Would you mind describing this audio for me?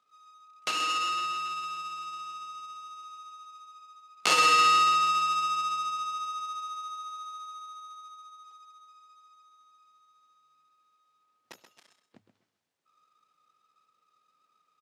Bell Short Quiet Tings
Quiet tings made by gently tapping a 6" bell with the clapper. Recorded with an RV8 large diaphram condensor mic.
Bell, Ringing, Ting